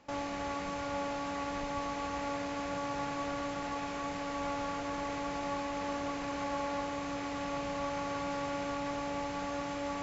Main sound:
fan